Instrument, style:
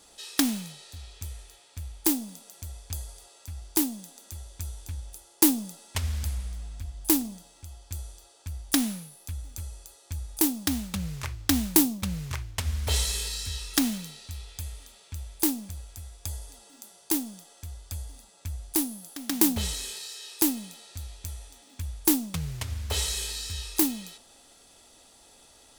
drum kit, blues